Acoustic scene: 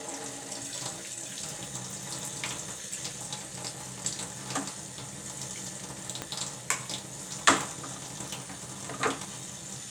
kitchen